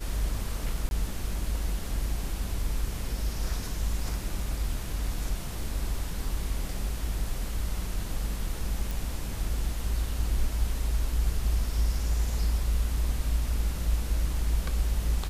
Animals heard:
Northern Parula